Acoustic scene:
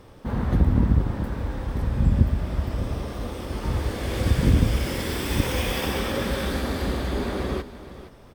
street